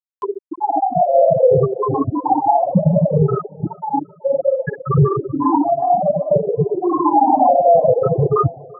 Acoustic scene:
subway station